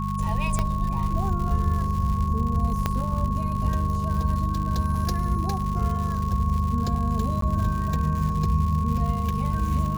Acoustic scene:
car